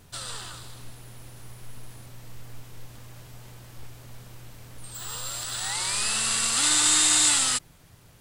Unprocessed recordings of a drill.